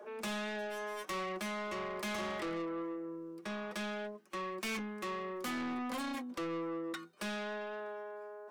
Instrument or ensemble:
acoustic guitar